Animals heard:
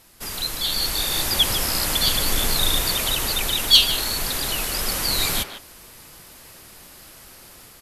Eurasian Skylark, Hawaii Amakihi